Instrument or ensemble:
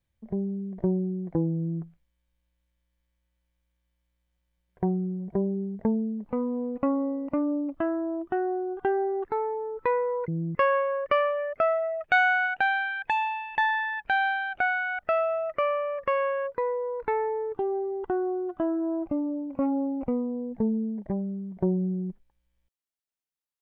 electric guitar